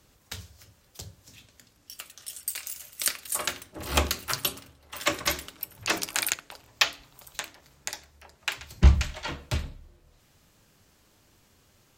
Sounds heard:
door open close, footsteps, keychain